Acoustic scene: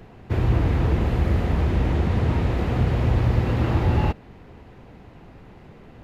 subway